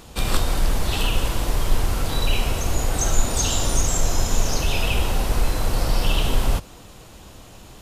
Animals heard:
Blackburnian Warbler, Hermit Thrush, Northern Parula, Red-eyed Vireo